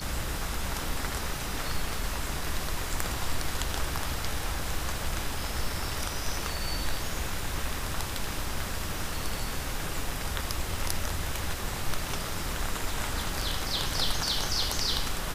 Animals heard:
Black-throated Green Warbler, Ovenbird